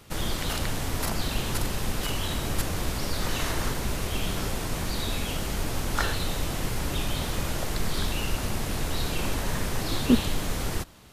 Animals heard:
Red-eyed Vireo